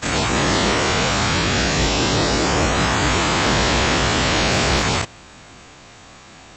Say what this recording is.
Random noise generator